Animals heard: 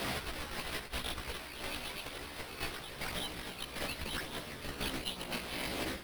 Eurasian Skylark